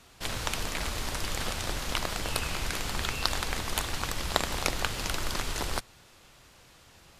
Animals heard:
American Robin